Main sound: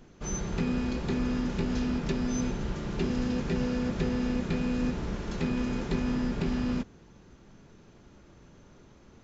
slide rail